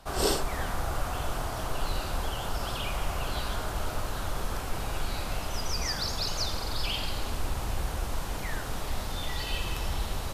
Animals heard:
Chestnut-sided Warbler, Pine Warbler, Red-eyed Vireo, Veery, Wood Thrush